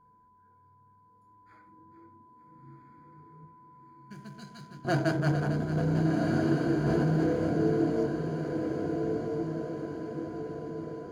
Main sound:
laughter